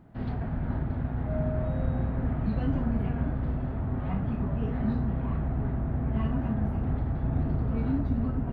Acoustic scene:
bus